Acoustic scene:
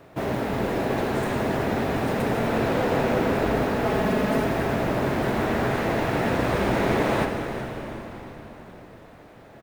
subway station